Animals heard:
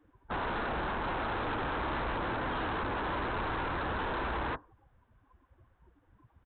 Red-eyed Vireo